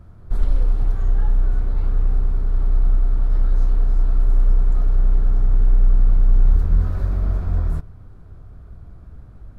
London bus, traffic, doors openings, announcement 2013